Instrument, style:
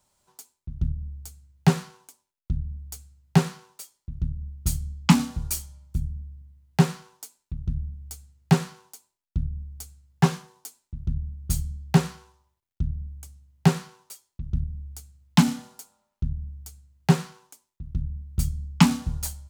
drum kit, hiphop